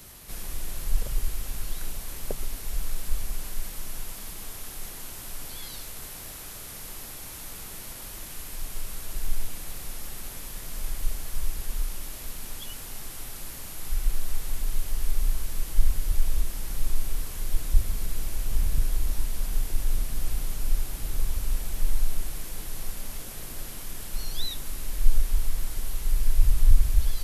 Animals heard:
Hawaii Amakihi